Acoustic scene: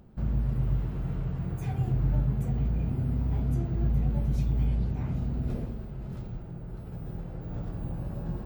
bus